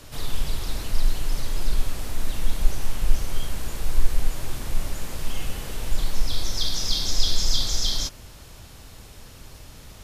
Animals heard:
Ovenbird, Red-eyed Vireo